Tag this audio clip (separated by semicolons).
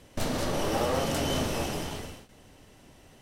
factory; field-recording; machines